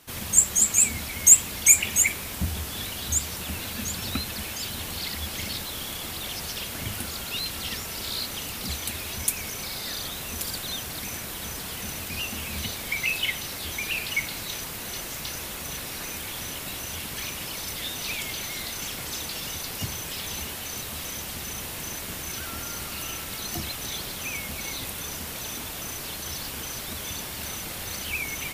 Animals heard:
Common Bulbul